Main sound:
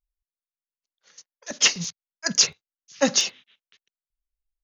sneeze